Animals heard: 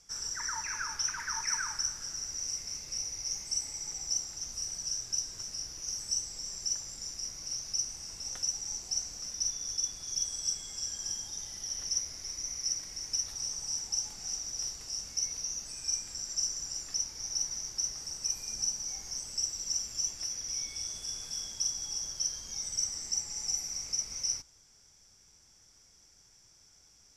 Amazonian Grosbeak, Hauxwell's Thrush, Little Tinamou, Plumbeous Antbird, Ruddy Pigeon, Thrush-like Wren, unidentified bird